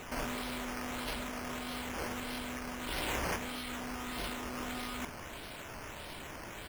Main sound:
slide rail